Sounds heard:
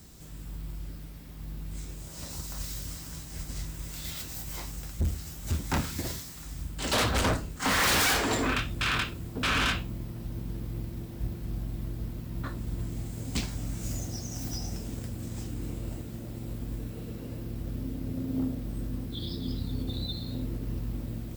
footsteps, window open close